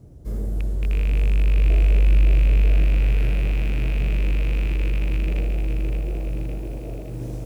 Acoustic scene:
elevator